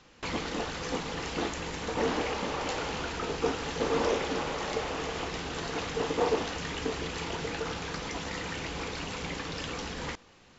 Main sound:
pump